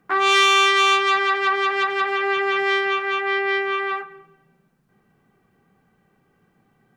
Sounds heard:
trumpet, brass instrument, musical instrument, music